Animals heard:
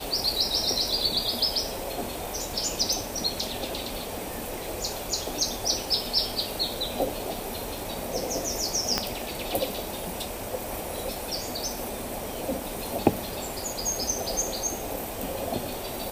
Brown Woodland-Warbler